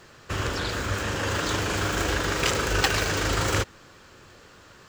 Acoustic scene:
residential area